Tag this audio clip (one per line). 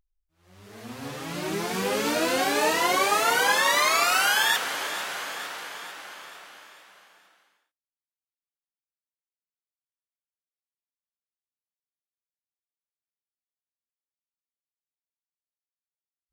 up
approach
high
rising
rise
through
sweep
higher
rize